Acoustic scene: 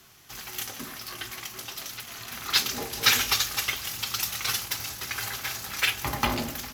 kitchen